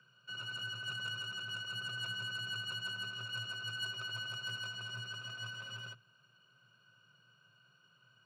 violin tremolo F5
tremolo, violin